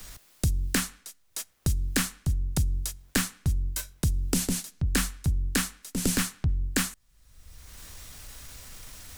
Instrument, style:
drum kit, rock